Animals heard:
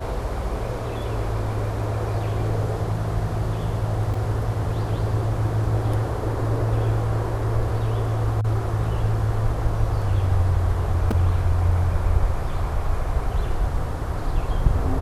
Red-eyed Vireo